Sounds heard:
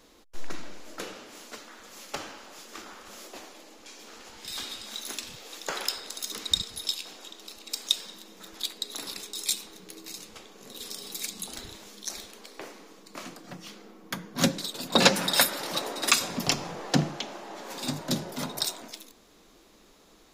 door open close, footsteps, keychain, toilet flushing